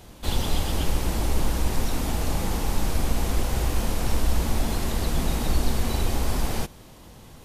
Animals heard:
American Robin, Winter Wren